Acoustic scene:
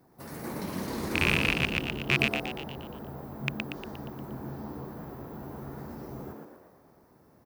elevator